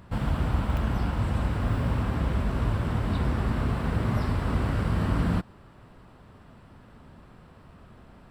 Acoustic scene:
residential area